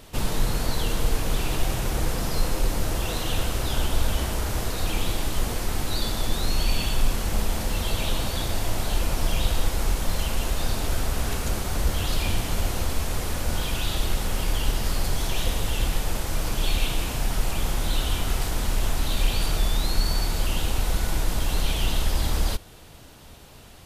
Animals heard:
Eastern Wood pewee, Ovenbird, Red-eyed Vireo